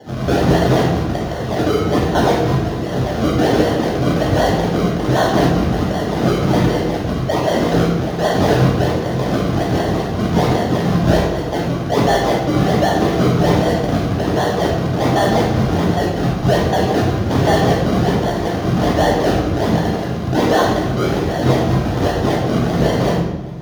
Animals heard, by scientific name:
Boana bischoffi, Boana leptolineata, Leptodactylus latrans, Sphaenorhynchus surdus